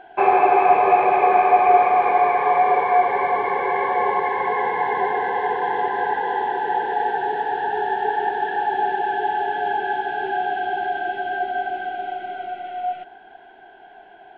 Space Sweep 05
This sample is part of the “Space Sweeps” sample pack. It is a 1:16 minutes long space sweeping sound with frequency going from high till lower. Starts quite whistling and evolves from there to more layered. Created with the Windchimes Reaktor ensemble from the user library on the Native Instruments website. Afterwards pitch transposition & bending were applied, as well as convolution with airport sounds.